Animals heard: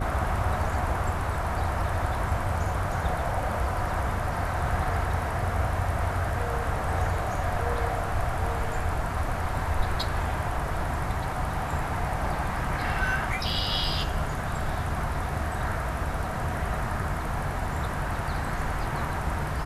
American Goldfinch, Red-winged Blackbird